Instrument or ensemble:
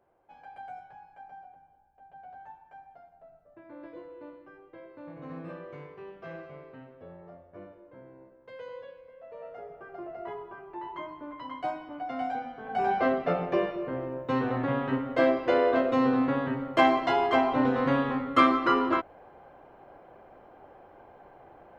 solo piano